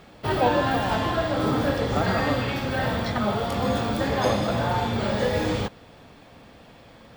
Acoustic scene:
cafe